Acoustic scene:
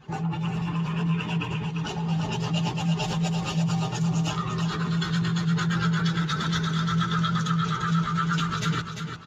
restroom